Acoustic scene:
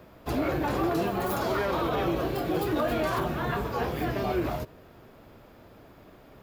restaurant